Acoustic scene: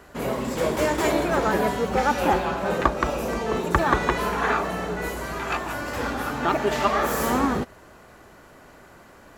cafe